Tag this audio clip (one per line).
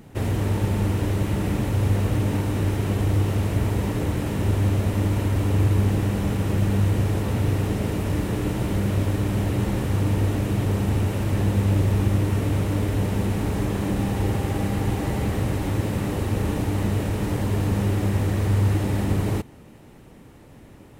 sounddesign
surround
roomtone